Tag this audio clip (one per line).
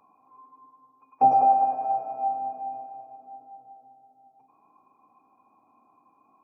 Ableton
Synthesize